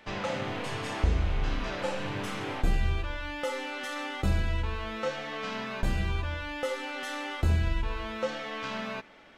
atmospheric loop #3
music, atmosphere, sample, soundtrack, drums, melody, ambience, bass, loop, ambient, background, beat